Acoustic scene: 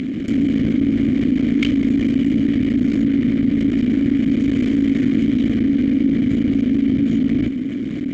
bus